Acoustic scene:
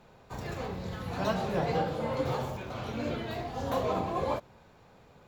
restaurant